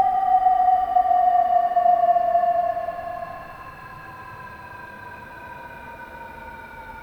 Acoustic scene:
park